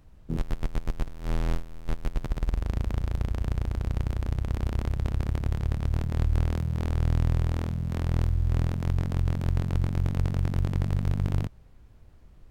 Ring Modulator Session LM13700
Simple 4 quadrant multiplier done with a LM13700 and some components